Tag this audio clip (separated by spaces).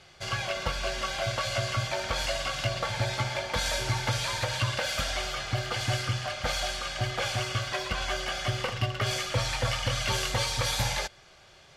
Java Rajiwali drums Busking jaya pendopo xylophone Asia field-recording contemporary Jogja kendang sekaa karawitan street-performance Yogyakarta kebyar swara hit percussion